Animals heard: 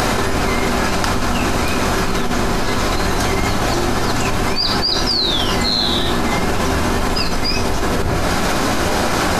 Rufous-collared Sparrow, Yellow-backed Oriole